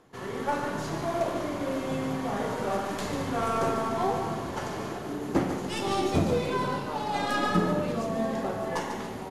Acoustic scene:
cafe